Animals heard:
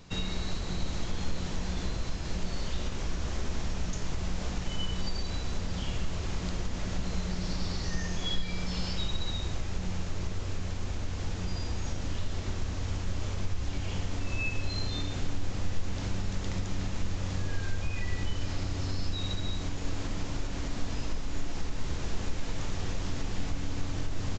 Black-throated Blue Warbler, Black-throated Green Warbler, Hermit Thrush, Winter Wren